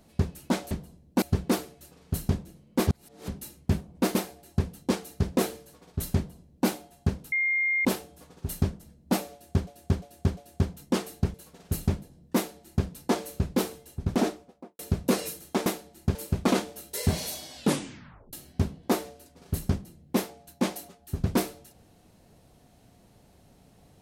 Drums Funk Groove 3
Funky, groovy drum beat I recorded at home.
Recorded with Presonus Firebox & Samson C01.